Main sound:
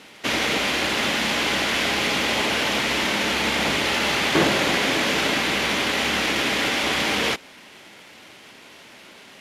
fan